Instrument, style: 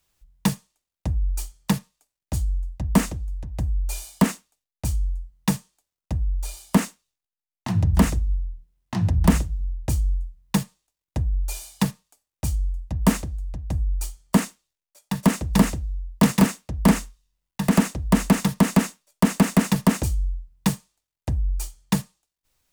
drum kit, funk